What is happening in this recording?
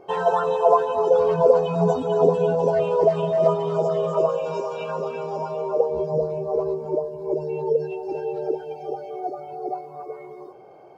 Electric guitar with a gliding time stretch.
contraction, dilation, electric, filtering, guitar, heavy, noise, outer, sci-fi, space